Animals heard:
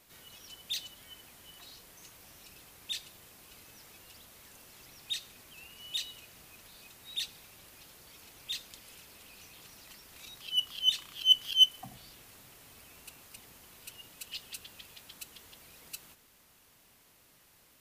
Blue-naped Mousebird, Pygmy Batis, Village Weaver